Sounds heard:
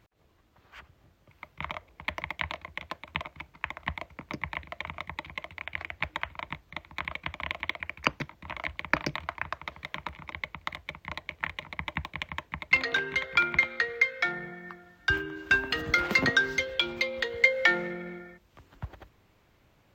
keyboard typing, phone ringing